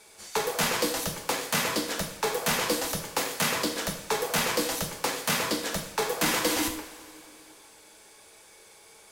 House Drum EDM Loop
A little loop I made using various synths.
Clap, Cymbal, Dance, Drum, Drums, EDM, Electro, HiHat, House, Loop, Minimal, Techno